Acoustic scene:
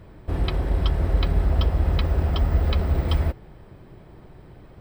car